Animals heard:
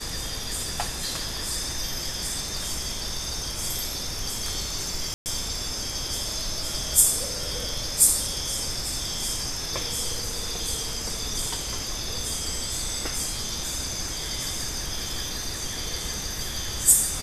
Amazonian Motmot, Buff-throated Woodcreeper